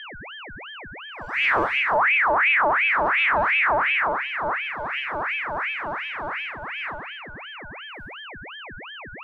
Long Distant Foghorn
A long single foghorn sound, made by blowing into a 10-foot-long PVC pipe in a fairly big, empty room. Sounds surprising like a real foghorn in the distance.